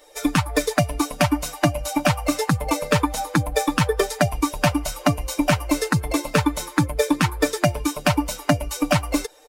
A loop with decent dynamics to add stuff on